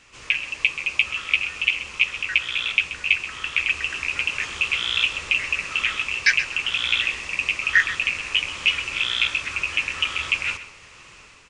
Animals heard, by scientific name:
Boana bischoffi, Scinax perereca, Sphaenorhynchus surdus